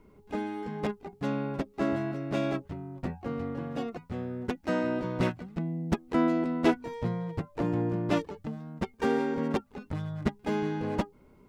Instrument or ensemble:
acoustic guitar